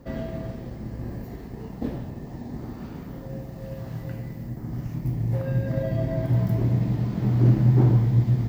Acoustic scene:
elevator